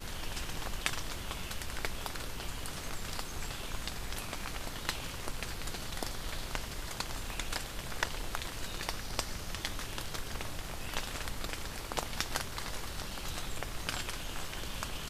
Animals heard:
Black-throated Blue Warbler, Blackburnian Warbler